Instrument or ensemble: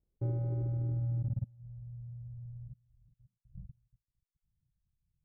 kalimba